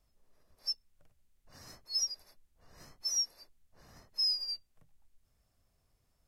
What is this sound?
Dish soap whistle
Whistling noise produced by squeezing a half-filled plastic bottle of dish soap. Recorded using a Roland Edirol at the recording studio in CCRMA at Stanford University.
aip09, air, bottle, cap, soap, whistle